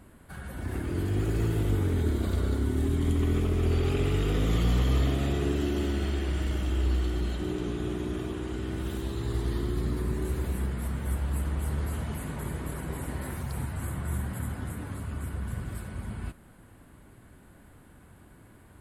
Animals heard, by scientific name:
Yoyetta celis